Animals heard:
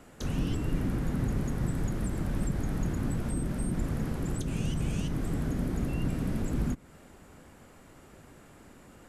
Tufted Titmouse